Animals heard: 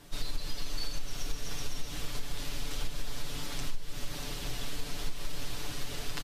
Winter Wren